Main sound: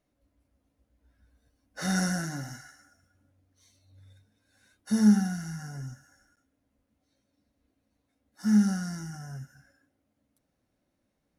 sigh